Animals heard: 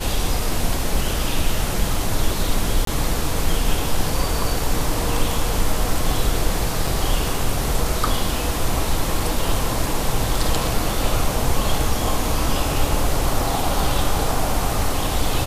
Black-throated Green Warbler, Brown Creeper, Red-eyed Vireo